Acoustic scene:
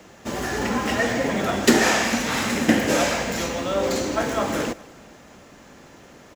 restaurant